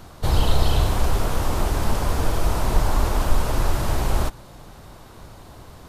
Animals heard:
Mourning Warbler